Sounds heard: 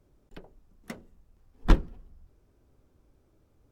slam, car, motor vehicle (road), vehicle, door, domestic sounds and home sounds